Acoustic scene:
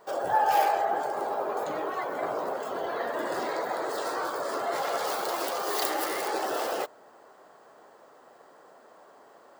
residential area